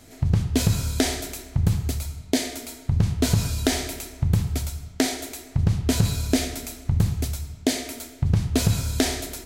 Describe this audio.
Funk Shuffle C
Funk Shuffle 90BPM
beat, drum, funk, shuffle, swing